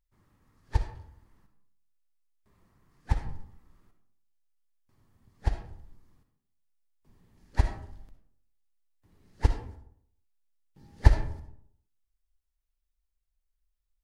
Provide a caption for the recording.
Golf Swing
A golf driver being swung.
fast, golf, gust, movement, quick, swing, whoosh, wind